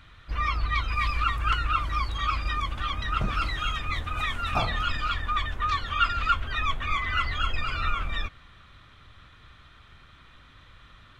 Seagull screeching, somebody moves around. Shure WL1823 into Fel preamp and Edirol R09 recorder
beach, field-recording, ambiance, nature, seagulls